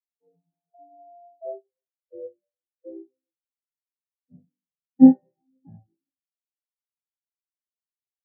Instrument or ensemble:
solo piano